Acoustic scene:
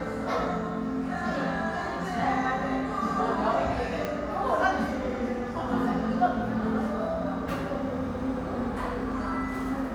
crowded indoor